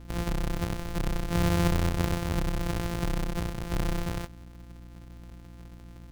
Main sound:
singing